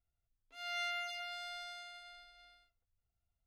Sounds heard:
bowed string instrument, musical instrument, music